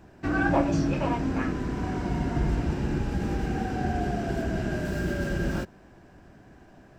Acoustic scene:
subway